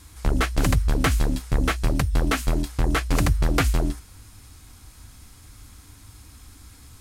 SNS GALLOPPE 3
a free tekno Bass/Drumloop
Made by SNS aka Skeve Nelis
drum, techno, bass, electro, tribe, bassloop, loop, tekno, drumloop